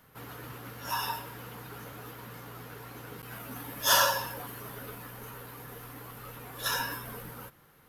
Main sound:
sigh